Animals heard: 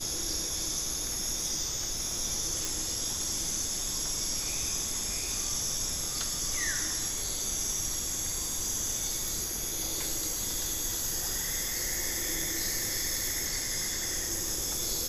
Black-faced Antthrush, Buff-throated Woodcreeper, Cinnamon-throated Woodcreeper, Collared Forest-Falcon